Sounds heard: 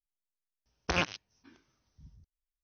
fart